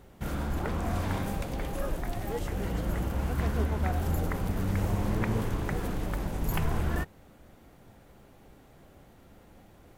late February 2008: Addis Ababa, Arat Kilo roundabout
walking from the post office, across the road and towards Meganagna
ethiopia, street, field-recording